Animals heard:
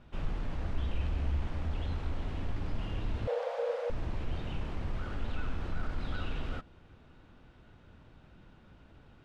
American Crow, Red-eyed Vireo